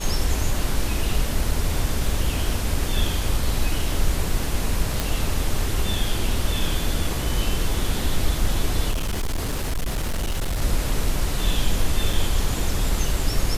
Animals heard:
Black-and-white Warbler, Black-capped Chickadee, Blue Jay, Blue-headed Vireo